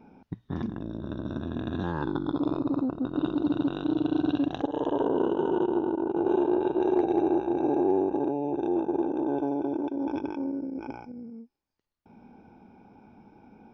Inverse Growling
This sound is created by stretching your vocal cords in the back of your throat while doing an inverse hum.
First half my mouth was closed,
Second half I opened my mouth.
This is just a practice on loosening my throat. Providing me with more pitch options for voice acting.
I figure someone could use this for a monster or creature sound.